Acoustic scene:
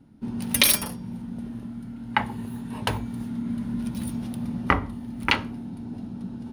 kitchen